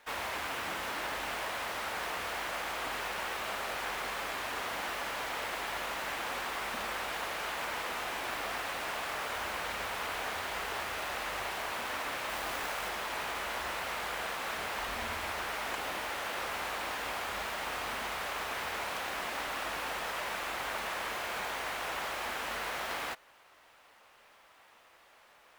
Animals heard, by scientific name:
Myrmeleotettix maculatus